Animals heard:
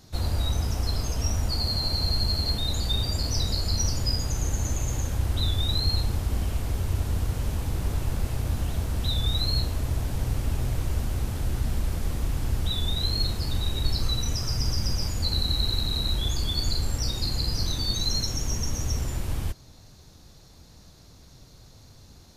Eastern Wood pewee, Winter Wren